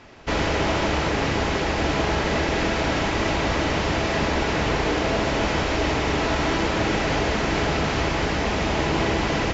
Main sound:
fan